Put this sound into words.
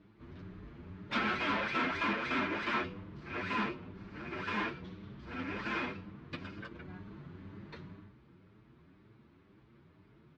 Citroen Xantia 2.0 HDI Startversuche
Try to start my 2.0 HDI Citroen Xantia. Battery is emty.
start, car, diesel, battery, Citroen, emty